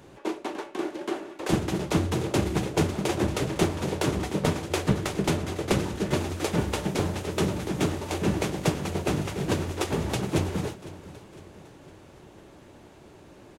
110611-001 bateria rehearsal tijuca style
Samba batucada rehearsal at the Berlin Carnival of Cultures June 2011 (Karneval der Kulturen). The band is playing the rhythm style of the Samba school of Tijuca from Rio de Janeiro, Brazil. Zoom H4n
bateria, batucada, berlin, bloco, brazil, caixa, carnaval, carnival, drum, escola, escola-de-samba, karneval, percussion, repinique, rio, rio-de-janeiro, samba, samba-groove, samba-rhythm, samba-school, tijuca